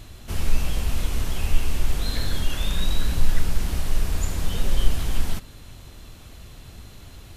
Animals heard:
Eastern Wood pewee, Scarlet Tanager